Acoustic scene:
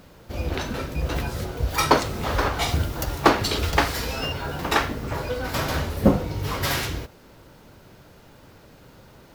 restaurant